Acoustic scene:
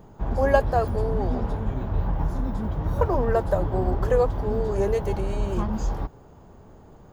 car